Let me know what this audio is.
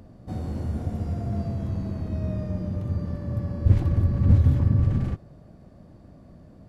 Embraer 175: Approach and Landing
Embraer 175 initial descent, runway approach, landing and taxiing. Engines cut out at 7:20. Plane lands at 7:23.
plane, engines, buzz, wheels, land, anding, impact, descent, approach, taxiing, airliner, airplane, rumble, jet, embraer, taxi